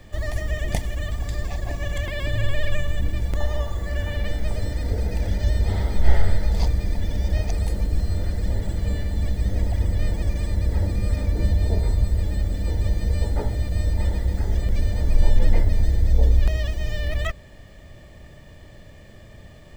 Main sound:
mosquito